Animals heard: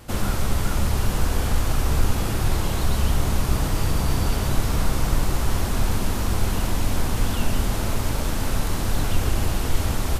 Black-throated Green Warbler